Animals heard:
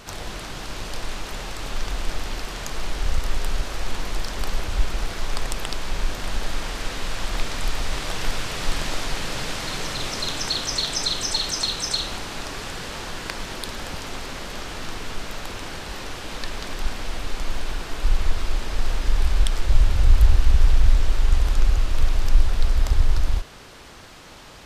Ovenbird